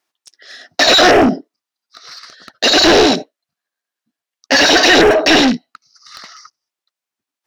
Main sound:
throat clearing